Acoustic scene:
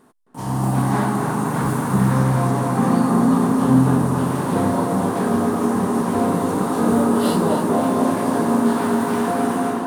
cafe